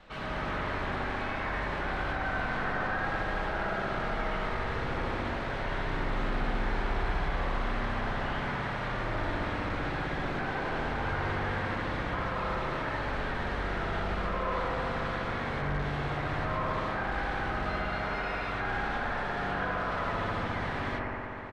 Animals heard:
Gray-backed Camaroptera